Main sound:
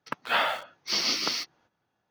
sniff